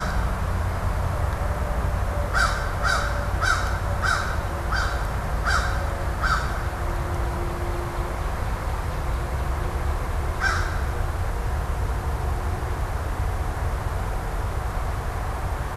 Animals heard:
American Crow